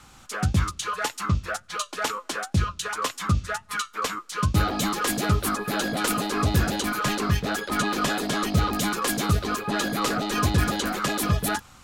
Retro Party Dance 80s 70s Funk Talkbox Synth Organ Drum Music Cinematic
120BPM
Cinematic, Funk